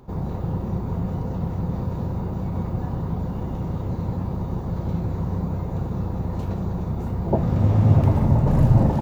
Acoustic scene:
bus